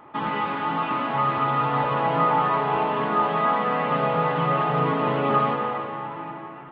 A luscious pad/atmosphere perfect for use in soundtrack/scoring, chillwave, liquid funk, dnb, house/progressive, breakbeats, trance, rnb, indie, synthpop, electro, ambient, IDM, downtempo etc.
effects, morphing, house, expansive, luscious, reverb, melodic, atmosphere, soundscape, dreamy, progressive, 130-bpm, ambience, evolving, wide, long, pad, 130, liquid